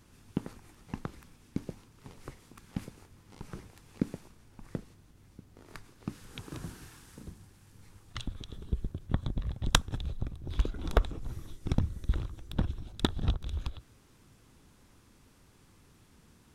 sfx turnschuhe auf parkett 01
Walking on wooden floor with sport shoes
running, steps, walking